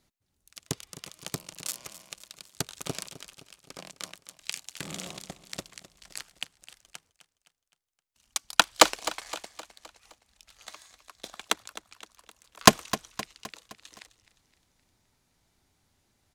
Ice sheet about 8mm thick being slowly stepped on to give a cracking and creaking noise. Applied 25Hz high pass filter, no limiting or normalizing.
Rode M3 > Marantz PMD-661